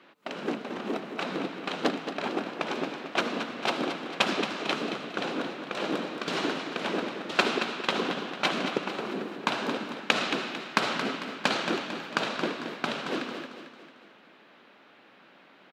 Rope Lano 2
Moving the rope on the wooden floor
floor, gym, lano, Rope, wooden